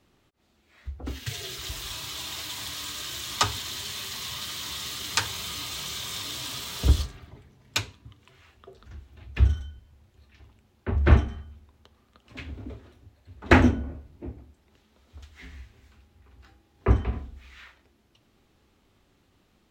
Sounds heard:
light switch, running water, wardrobe drawer open close